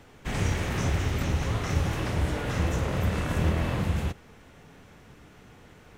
LS 34206 PH ManilaWalk
Walk in Manila, Philippines. (binaural, please use headset for 3D effect)
Here, I’m walking in Manila (Philippines), with the street on my left. You can hear the sounds of the vehicles (cars, motorcycles, jeepneys...), and the voices of the people walking around. Unfortunately, it was a little windy during this afternoon, so you can hear a bit of wind in the microphones.
Recorded in January 2019 with an Olympus LS-3 and Soundman OKM I binaural microphones (version 2018).
Fade in/out and high pass filter at 80Hz -6dB/oct applied in Audacity.
atmosphere, soundscape